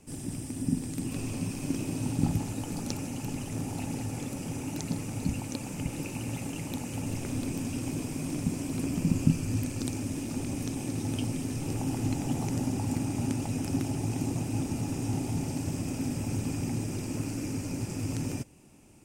Inside a plastic cup upside down under the faucet recorded with laptop and USB microphone in the bathroom.
bathroom, foley, under